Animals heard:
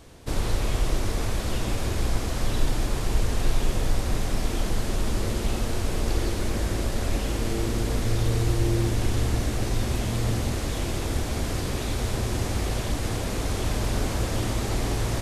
Red-eyed Vireo